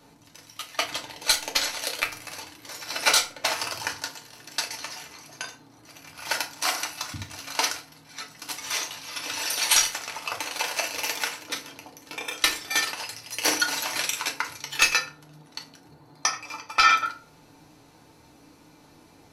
Glass Steps
A long, raw, unedited clip of footsteps on broken glass. Field recorded with no post filtering.